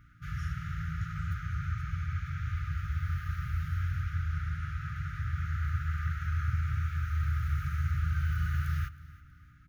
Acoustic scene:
street